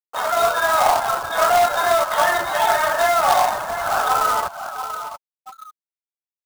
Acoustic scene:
crowded indoor